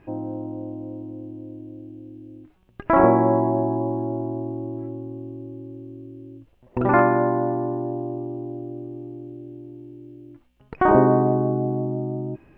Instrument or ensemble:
electric guitar